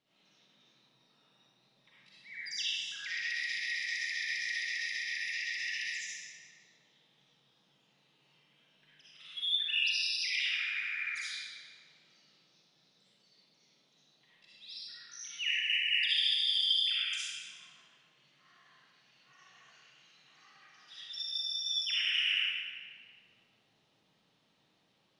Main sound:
bird chirp